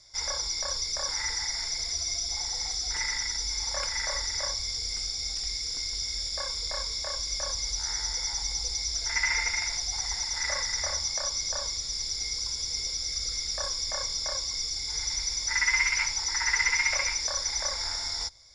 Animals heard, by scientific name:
Boana albopunctata, Boana lundii